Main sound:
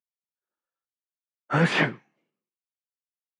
sneeze